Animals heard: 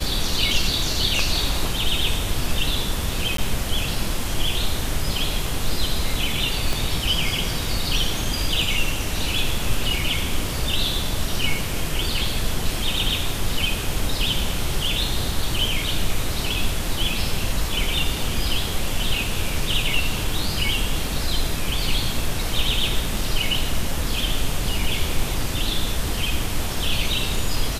Ovenbird, Red-eyed Vireo, Winter Wren